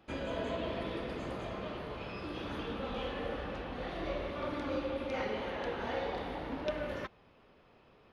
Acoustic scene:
subway station